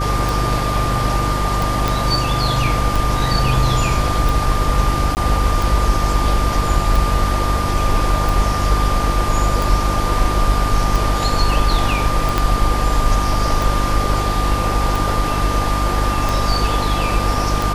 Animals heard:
Rufous-breasted Wren